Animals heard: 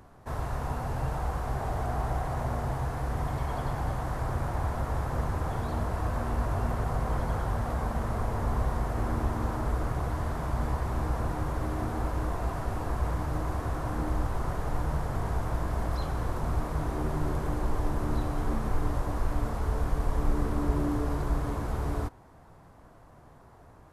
American Robin